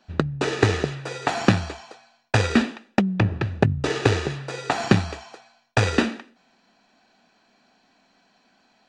75 bpm Acoustic Broken Tube Attack loop 8
ATTACK LOOPZ 02 is a loop pack created using Waldorf Attack drum VSTi and applying various amp simulator (included with Cubase 5) effects on the loops. I used the Acoustic kit to create the loops and created 8 differently sequenced loops at 75 BPM of 8 measures 4/4 long. These loops can be used at 75 BPM, 112.5 BPM or 150 BPM and even 37.5 BPM. Other measures can also be tried out. The various effects are all quite distorted.
4, 75bpm, drumloop